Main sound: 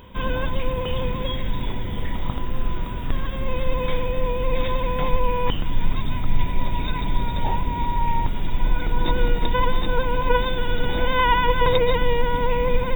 mosquito